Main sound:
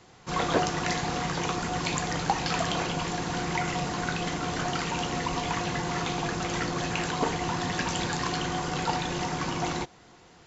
pump